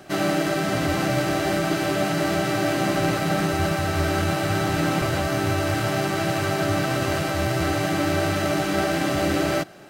Just an organ pad with several processors to create a texture.
Sound-Design, Atmospheric, Pad